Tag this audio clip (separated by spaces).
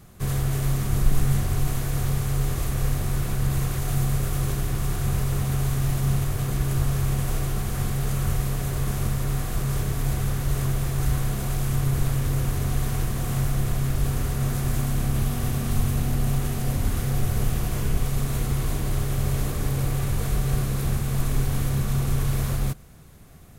boat boating engine fishing lake motor ocean water waves